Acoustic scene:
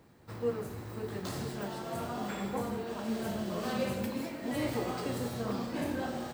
cafe